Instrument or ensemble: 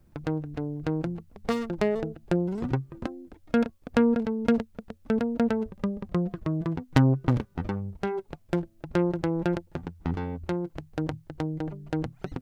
acoustic guitar